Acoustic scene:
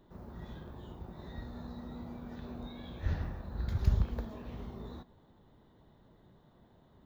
residential area